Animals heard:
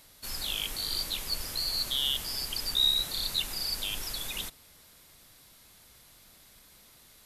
Eurasian Skylark